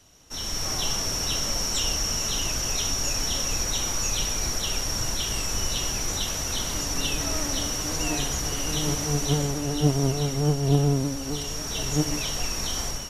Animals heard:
Kikuyu White-eye, Yellow-whiskered Greenbul